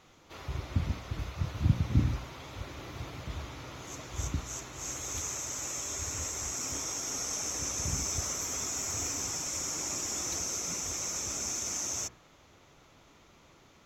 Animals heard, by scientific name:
Tibicina haematodes